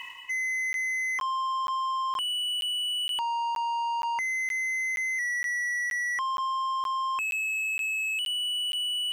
tmp3jtgoi9 (Webdriver Torso)
9 random high-pitched sinewave tones generated in Audacity.